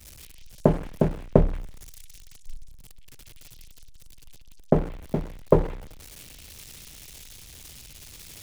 knocking on door
Knocking on a wood door
wood, door, knocking